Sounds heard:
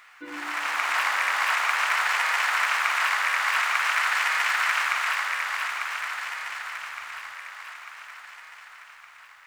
applause, keyboard (musical), musical instrument, music, human group actions